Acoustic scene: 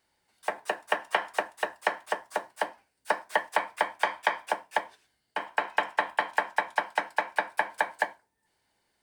kitchen